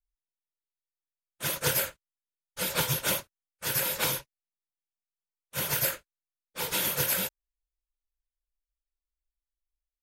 Multiple gasping breath sounds in a rhythmic pattern